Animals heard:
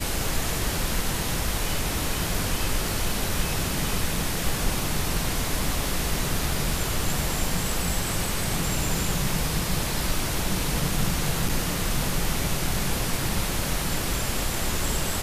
Golden-crowned Kinglet, Red-breasted Nuthatch